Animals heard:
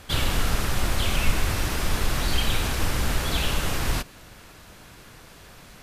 Red-eyed Vireo